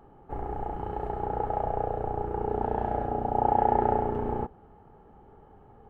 This is a recording made just outside my window. A helicopter flew over just a minute later, twice! I used a cheap large diaphragm condensor mic, with a plastic bendable tube around it, pointing just outside of my window. This created a cool midrangy-resonant-combfilter kind of sound. Gear used: Cheap LDC -> M-audio DMP3 -> Terratec EWX2496. This is for the EarthFireWindWater contest.